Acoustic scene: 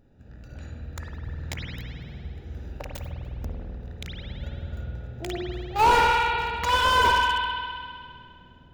park